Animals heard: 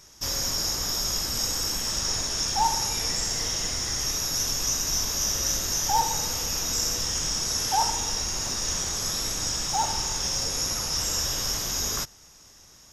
Black-faced Antthrush, Buff-throated Woodcreeper